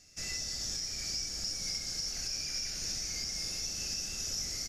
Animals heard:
Black-faced Antthrush, Buff-breasted Wren, Hauxwell's Thrush